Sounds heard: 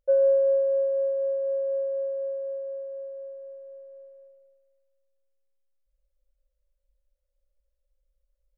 glass